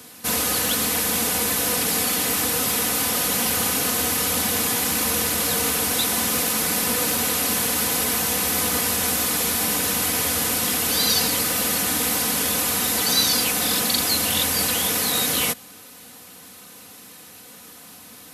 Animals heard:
Eurasian Skylark, Hawaii Amakihi